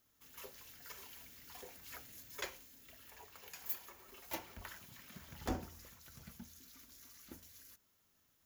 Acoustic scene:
kitchen